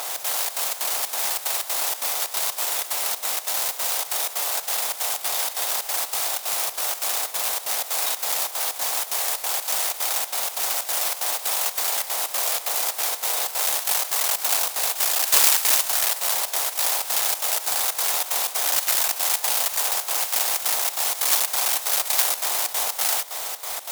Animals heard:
Common Grackle, Red-winged Blackbird, unidentified bird